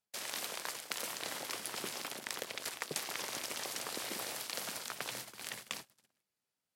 Small stone avalanche caused by dislodging some rocks from an overcrop.
Recorded with a Zoom H2 with 90° dispersion.
stone, slide, fall, destruction, avalanche, rock, rubble